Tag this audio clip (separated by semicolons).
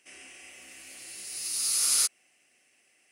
rite; scary; sinister; hell; blood; ghost; sacrifice; dark; bass; horror; ritual; creepy; sect; haunted; field-recording; spirit; terror